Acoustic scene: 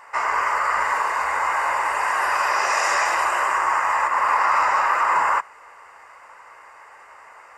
street